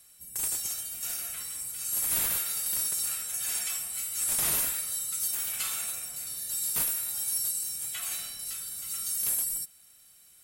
Clanging of some metal coat hangers.
clang, coathanger, metal, metallic, percussion